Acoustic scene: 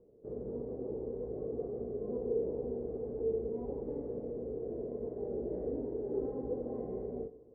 subway station